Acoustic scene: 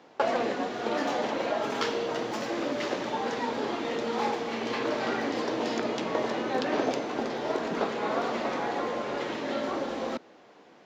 crowded indoor